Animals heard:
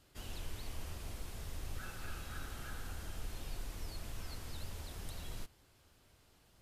American Crow, Hermit Thrush, Louisiana Waterthrush, Scarlet Tanager